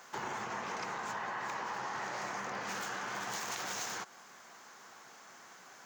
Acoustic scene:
car